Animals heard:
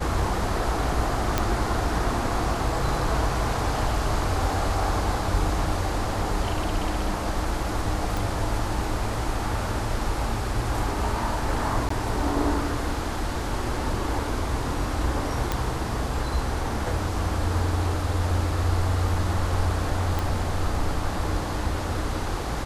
Belted Kingfisher, Song Sparrow